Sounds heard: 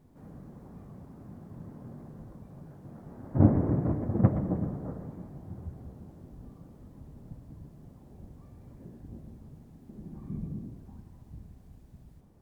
thunder, thunderstorm